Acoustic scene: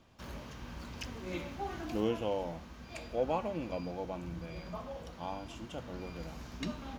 restaurant